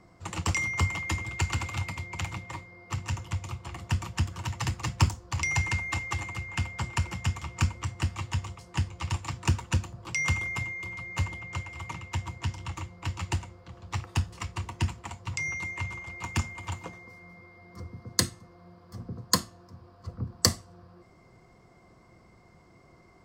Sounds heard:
keyboard typing, light switch, phone ringing